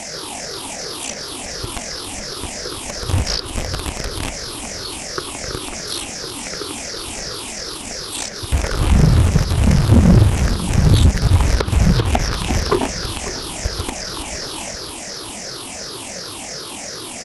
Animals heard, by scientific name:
Chorthippus brunneus